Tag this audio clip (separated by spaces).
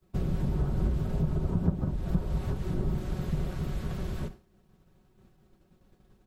boom crackle crackling field-recording lightning nature storm thunder thunderstorm weather